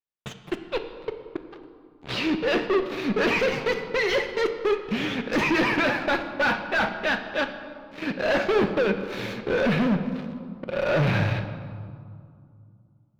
Man laughing hard
Man laughs his lungs out
funny, happy, hard, laugh, man